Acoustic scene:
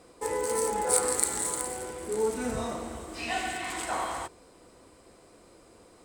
subway station